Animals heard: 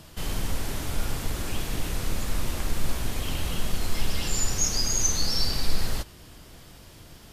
Black-throated Blue Warbler, Brown Creeper, Red-eyed Vireo